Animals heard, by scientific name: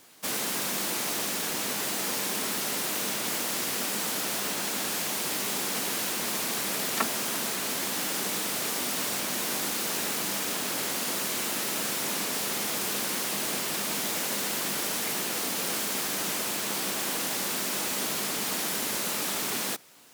Chorthippus mollis